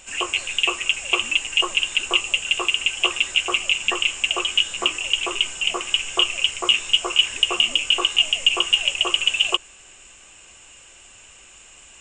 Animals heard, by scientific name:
Boana bischoffi, Boana faber, Dendropsophus minutus, Leptodactylus latrans, Physalaemus cuvieri, Scinax perereca, Sphaenorhynchus surdus